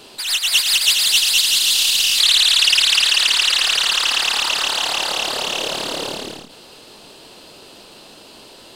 Sounds like a Chidori from the anime naruto, but then the retro version of it.
Thank you for the effort.